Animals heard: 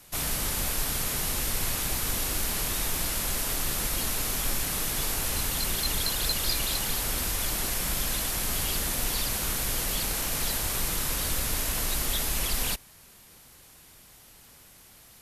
Hawaii Amakihi, House Finch